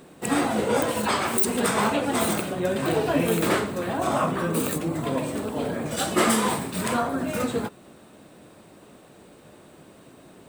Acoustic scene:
restaurant